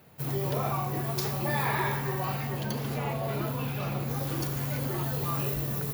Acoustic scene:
restaurant